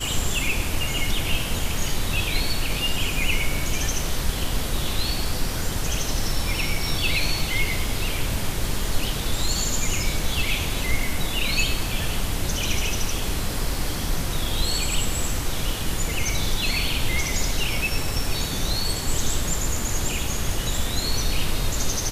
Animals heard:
American Robin, Black-capped Chickadee, Black-throated Green Warbler, Eastern Wood pewee